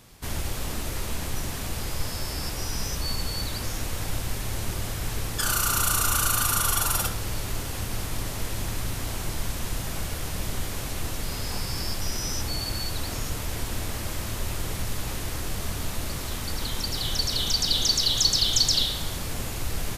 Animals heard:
Black-throated Green Warbler, Ovenbird, Red Squirrel